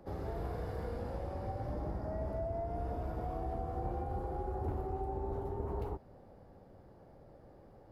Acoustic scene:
bus